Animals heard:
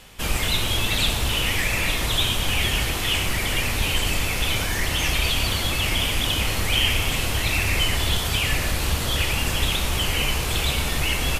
American Robin, Hermit Warbler